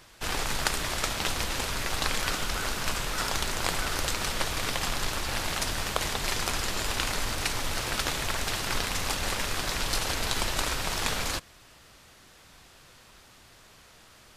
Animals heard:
American Crow